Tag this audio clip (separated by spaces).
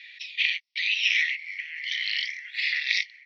indiedev creature sfx